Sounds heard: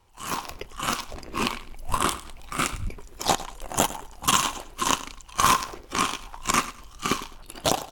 chewing and mastication